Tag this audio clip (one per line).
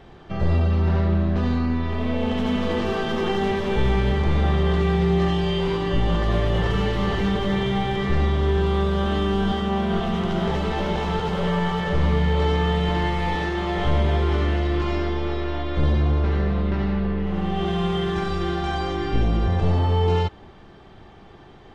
abox
choral
jambot
music
synthetic
voices